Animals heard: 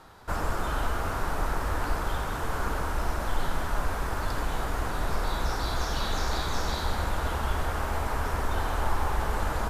Ovenbird, Red-eyed Vireo